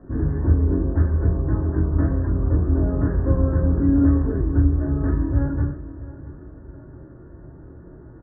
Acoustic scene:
car